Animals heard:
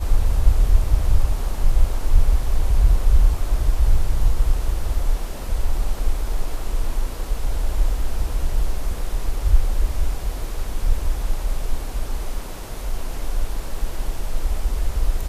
Golden-crowned Kinglet